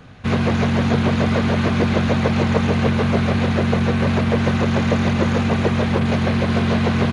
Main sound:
helicopter